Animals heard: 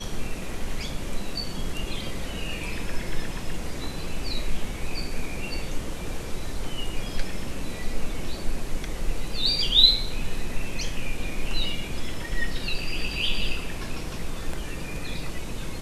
Apapane